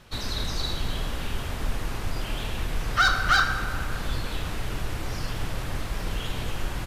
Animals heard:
American Crow, Ovenbird, Red-eyed Vireo